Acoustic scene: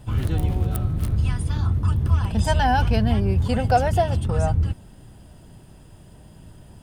car